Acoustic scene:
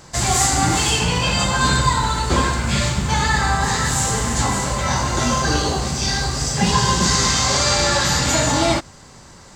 restaurant